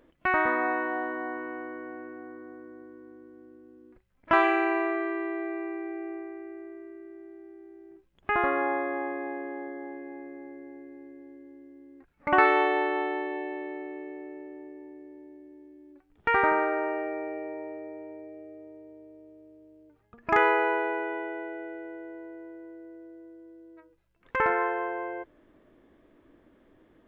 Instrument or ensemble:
electric guitar